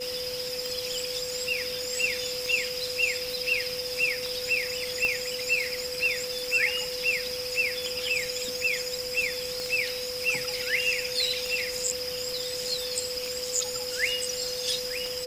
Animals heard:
Black-backed Puffback, Slate-colored Boubou